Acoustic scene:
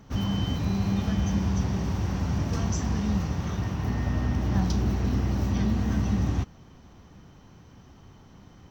bus